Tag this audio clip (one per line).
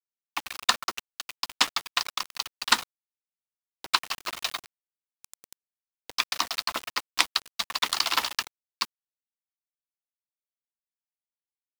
write
PC
keyboard
keystroke
typing